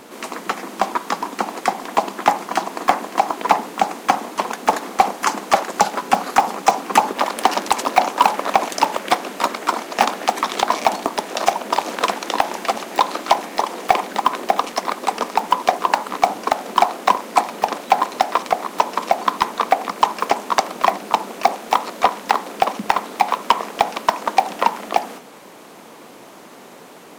trotting horse in rural road
Recordings on a country road in the North of Spain , where by surprise I came across a horse came trotting producing a panoramic effect from left to right curious.
field-recoding, horse-sound, rural-sound, soundscape